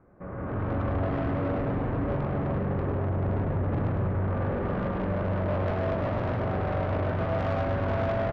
lawn care
A landscape crew manicuring the 2-foot-wide strip of grass in front of my apartment building. Once they are done, they pack up.
field-recording, noise, ambient, city, grass, mower, lawn, cityscape